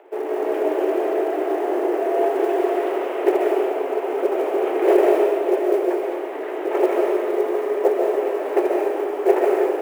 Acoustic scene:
bus